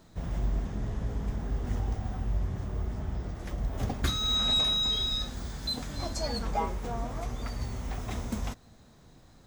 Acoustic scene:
bus